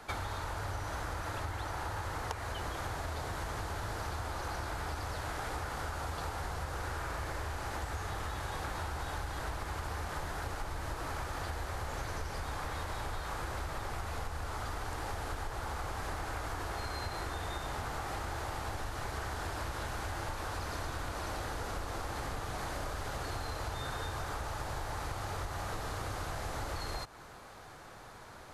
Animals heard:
Black-capped Chickadee, Common Yellowthroat, Gray Catbird, Red-winged Blackbird